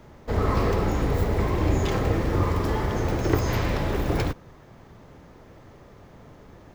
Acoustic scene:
subway station